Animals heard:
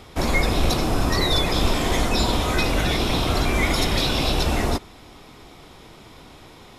Red-winged Blackbird